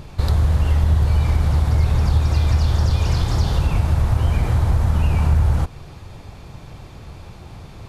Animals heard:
American Robin, Common Yellowthroat, Eastern Wood-Pewee, Ovenbird